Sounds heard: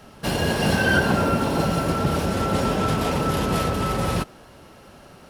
train, rail transport, vehicle